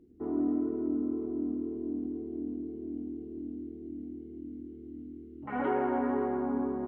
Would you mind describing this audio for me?
DSV1 SuspensfulRhodes07 C# 72bpm
Much love and hope the community can use these samples to their advantage.
~Dream.
Horror, Piano, Reverb, Suspense, Ambient, Chorus, RnB, FX, Blues, Rhodes